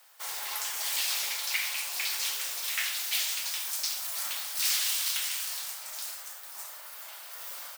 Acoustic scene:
restroom